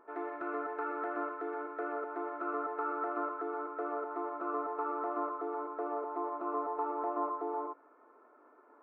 Georc DuBoe - Rise N' Shine pad track 2
Some basic synth with filter and effect
Acid, Psychedelic, Experimental, Mental, TB-03
loop, trance, electronic, acid